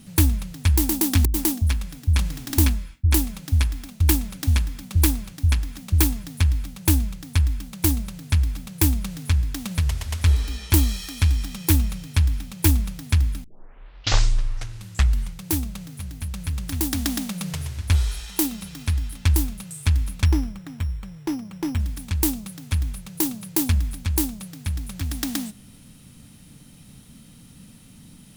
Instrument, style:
drum kit, rock